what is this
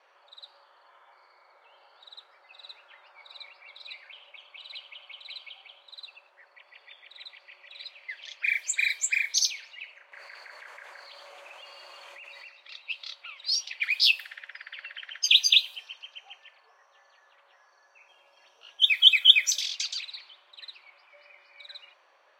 At 04 am with mkh20 on parabola and 2xmkh60 ortf, rana perezi, luscinia megarhincos and crickets.